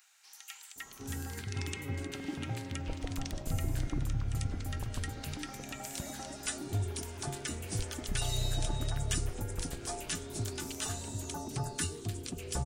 Indian reality
Feel the hectics of the Indian subcontinent.
Made with Grain Science and Vogue MK2 apps and Apple loops, edited in Garageband,